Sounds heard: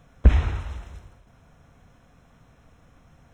boom, explosion